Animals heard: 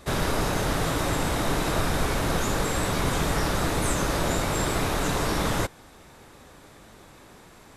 Steely-vented Hummingbird